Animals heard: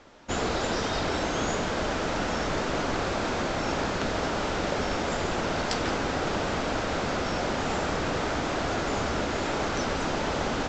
Buff-throated Saltator, Cabanis's Wren